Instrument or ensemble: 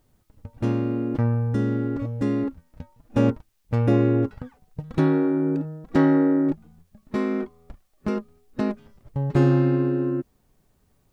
acoustic guitar